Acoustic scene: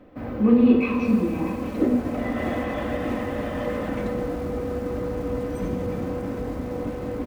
elevator